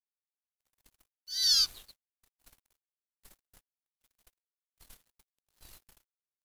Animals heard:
Eurasian Skylark, Hawaii Amakihi